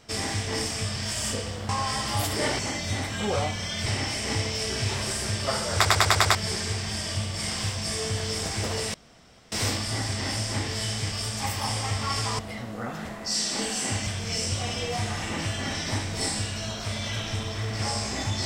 270415 bar in ludwikowice
27.04.2015: about 5 p.m. Bar ambience recorded in a local bar in Ludiwkowice Kłodzkie (Dolny Śląsk in Poland). Sounds od music, slotmachines are audible. Fieldrecording made during a trip with the Canadian filmaker Edie Steiner.